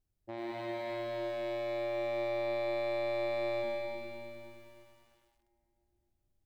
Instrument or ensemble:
accordion